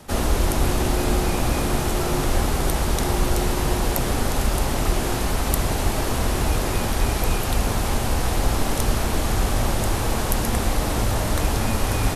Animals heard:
Tufted Titmouse